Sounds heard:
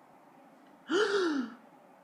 breathing, respiratory sounds